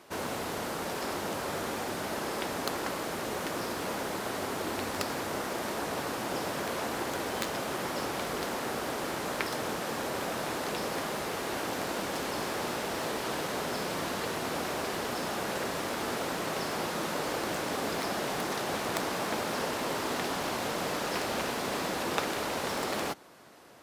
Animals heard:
Unknown